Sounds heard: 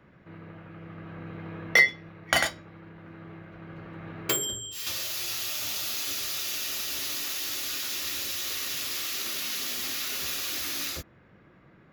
cutlery dishes, microwave, running water